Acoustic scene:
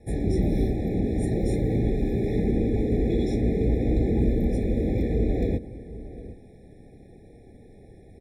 subway